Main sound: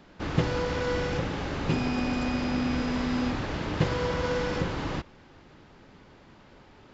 slide rail